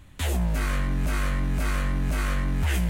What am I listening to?
Meet the agressive and high quality REESE BASS. You can hear in top of neurofunk tunes.
Heavy and trend REESE BASS LOOP.
And this is absolutely FREE.
This one REESE BASS was created using 2 VST instruments NI Massive, standart effect plugins in DAW Ableton Live 9. Next step was REsampling and REeffecting via standart effect plugins.
All sounds was mixed in Ableton Live 9.
24.12.2014 - date of creating.
neurofunk, emperor, noisia, dnb, new, bass, reese, 2015, bassline, drum, hard, mefjus